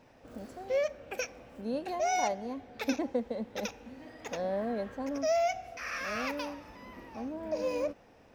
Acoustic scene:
subway station